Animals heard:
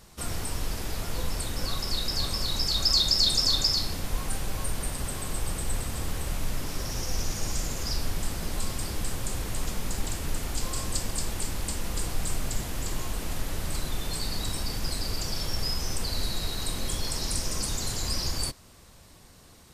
Canada Geese, Northern Parula, Ovenbird, Unknown Mammal, Winter Wren